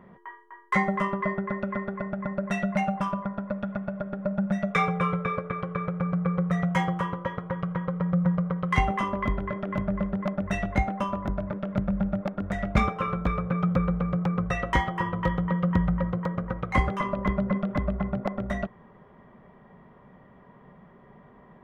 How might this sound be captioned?
bird on a fence song - 120bpm
A little bird started singing on a fence next to my window and I started imitating him with my Stones of Skiddaw midi player, added in an accompaniment.